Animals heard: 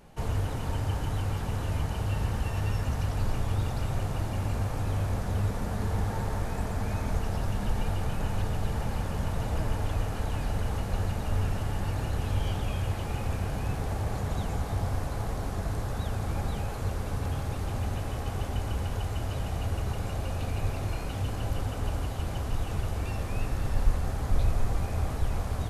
Blue Jay, Northern Cardinal, Northern Flicker, Tufted Titmouse